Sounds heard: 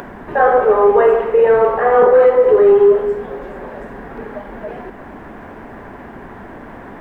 speech, human voice